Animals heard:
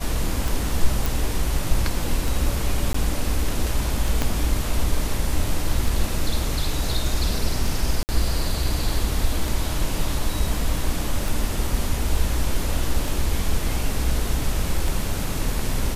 Black-capped Chickadee, Ovenbird, Pine Warbler